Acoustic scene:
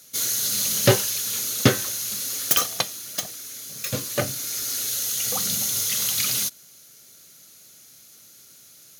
kitchen